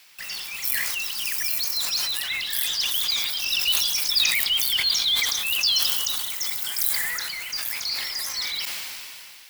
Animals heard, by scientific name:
Chorthippus brunneus